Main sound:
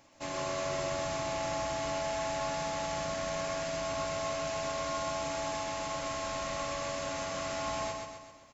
fan